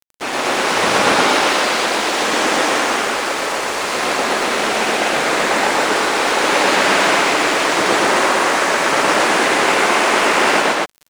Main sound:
waves